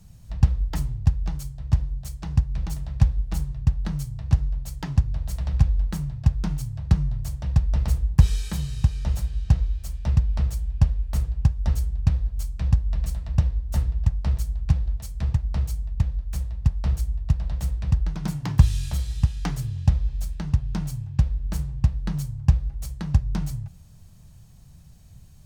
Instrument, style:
drum kit, jazz